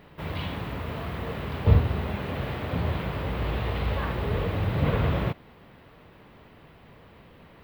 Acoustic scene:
residential area